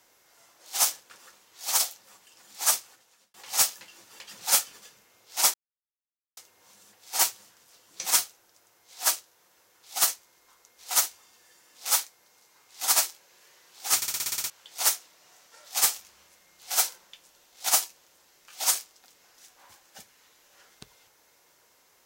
rice in a plastic container
beat, container, plastic, rice